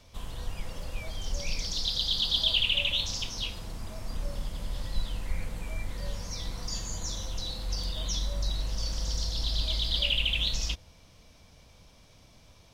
little forest again
Went for a walk again, in a little nice forest. Got a very nice binaural recording of a lot of birds. In the distant background there's a tractor in a field, but it's not polluting the recording.
This was recorded with a Sony HI-MD walkman MZ-NH1 minidisc recorder and a pair of binaural microphones, put on a branch in opposite directions, with some wooden clothes pegs. Edited in Audacity
fieldrecording, birds, forest, wildlife, binaural, wild